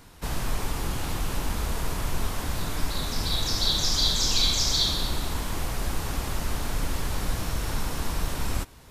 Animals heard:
Ovenbird